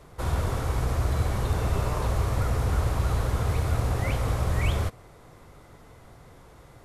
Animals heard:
American Crow, Northern Cardinal